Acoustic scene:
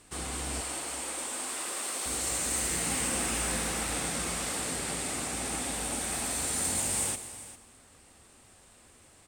street